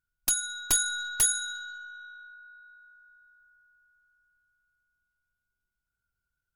buzzer boardgame three times
The sound of a buzzer from a boardgame, ringing three times.
Recorded with the Fostex FR2LE recorder and the Rode NTG3 microphone.
bell, boardgame, buzzer, fostex, fr2le, gong, ntg3, rode, several, signal, three, times, toy